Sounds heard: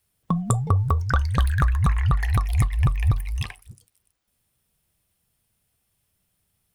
liquid